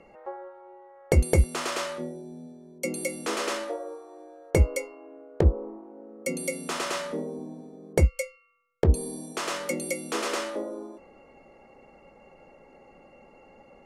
A metallic percussion loop over a chord progression in C major on piano. Perfect for your Blue Man Group cosplay!
drum-loop, piano, percussion-loop